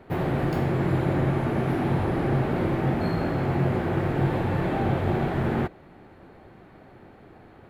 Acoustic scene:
elevator